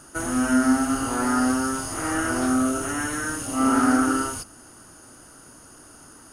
Recorded with Canon S5IS in fall of 2009 after the devastating storms that hit the Philippines. Palawan was spared serious damage. We live in Puerto Princesa, Barangay San Jose, Palawan, Philippines.
frog, field-recording, frogs, puerto-princesa, philippines, palawan